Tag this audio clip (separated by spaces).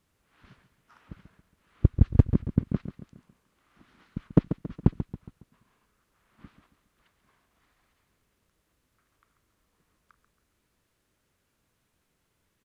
sand hydrophone